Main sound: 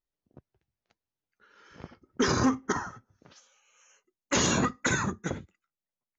cough